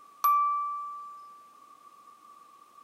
Recorded on an iPad from a musical box played very slowly to get a single note. Then topped and tailed in Audacity.
Musical-Box, pitch-d6, single-note